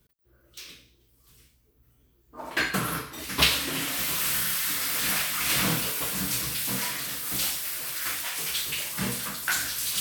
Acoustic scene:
restroom